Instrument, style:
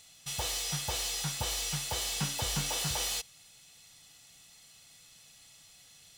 drum kit, rock